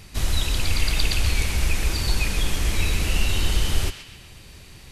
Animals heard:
Apapane